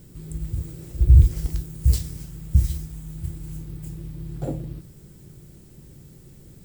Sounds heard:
footsteps